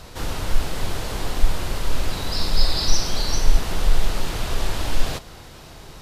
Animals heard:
Magnolia Warbler